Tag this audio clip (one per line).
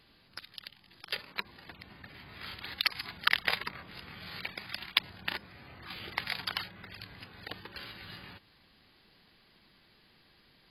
breaking
twigs
wood
sticks
snap